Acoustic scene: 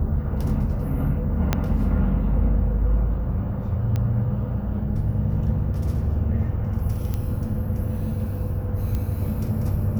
bus